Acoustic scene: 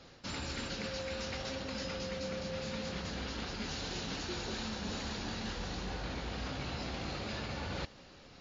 street